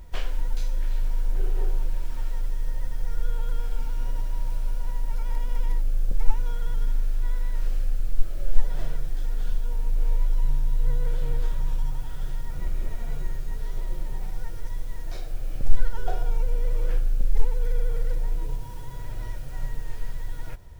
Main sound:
mosquito